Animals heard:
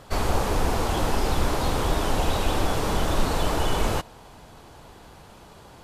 Black-capped Chickadee, Black-throated Blue Warbler, Red-eyed Vireo, Veery